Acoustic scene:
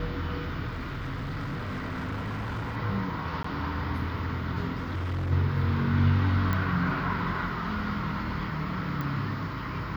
street